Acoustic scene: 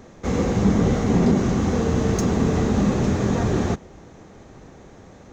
subway